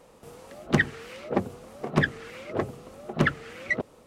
car windshield wipers seamless loop 1 fast
New car windshield wiping sounds. Fast variation. Seamless loop.
Recorded with Edirol R-1 & Sennheiser ME66.